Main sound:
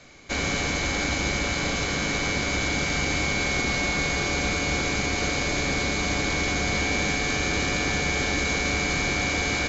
pump